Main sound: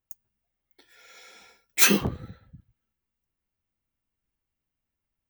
sneeze